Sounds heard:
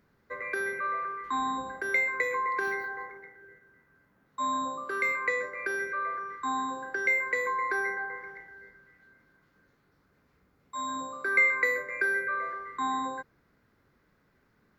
phone ringing